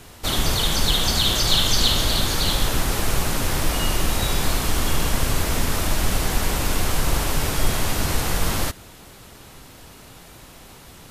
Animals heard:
Hermit Thrush, Ovenbird